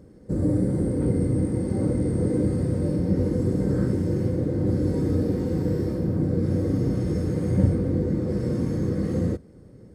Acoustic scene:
subway